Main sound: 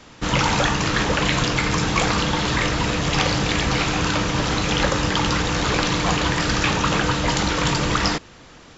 pump